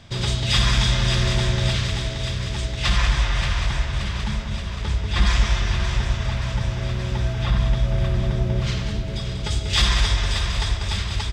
8tr Tape Sounds.
artistic, philosophical, futuristic, tape, magical, fantastic, notions, pluralistic, scientific